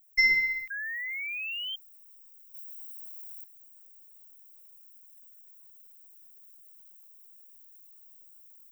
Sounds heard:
bicycle bell, alarm, bicycle, vehicle, bell